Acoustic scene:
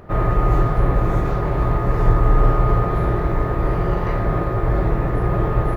elevator